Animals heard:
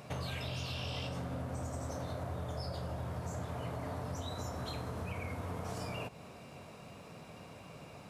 Gray Catbird, Red-winged Blackbird